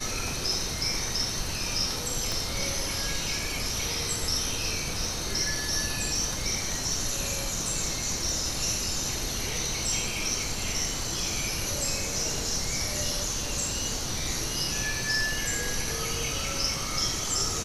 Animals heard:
Amazonian Motmot, Black-billed Thrush, Bluish-fronted Jacamar, Cinereous Tinamou, Little Tinamou, Undulated Tinamou, White-winged Becard